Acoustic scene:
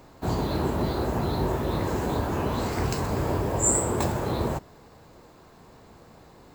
park